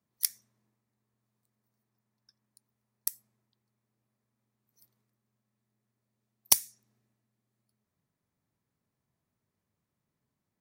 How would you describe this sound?
Switch Knife Flick and Put Away
Used Audacity to record. I flicked a switch knife in front of my computer and put the blade back in it's holder several times.